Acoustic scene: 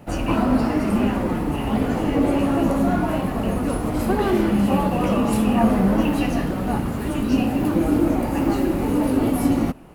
subway station